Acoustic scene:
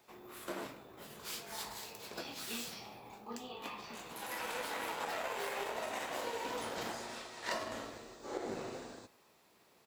elevator